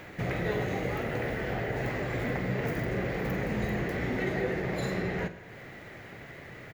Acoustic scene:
restaurant